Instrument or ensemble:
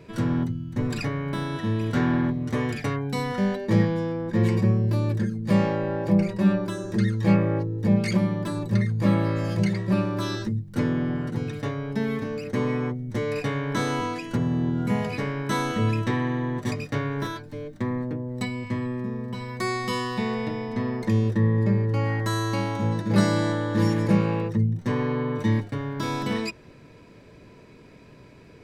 acoustic guitar